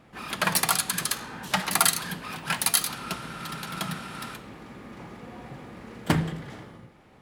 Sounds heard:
coin (dropping), chatter, domestic sounds and home sounds, human group actions